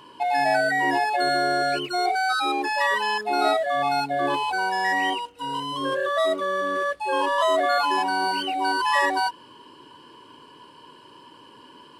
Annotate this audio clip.
Organillo played in the streets of Santiago de Chile. In Chile, whoever plays the organillo is commonly called "organillero".
chile, organillero, santiago